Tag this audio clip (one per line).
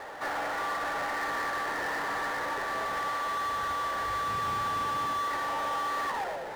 class
sound